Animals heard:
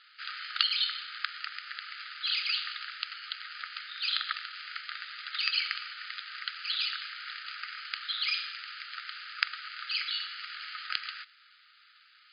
Black-throated Blue Warbler, Black-throated Green Warbler, Red-eyed Vireo